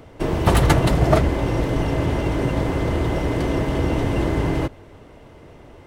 Copy Machine 1
A recording of a Canon 5070 copy machine in operating and being programmed. During the recording, heavyweight cardstock (A7) was being printing on, being fed from the machine's side bypass.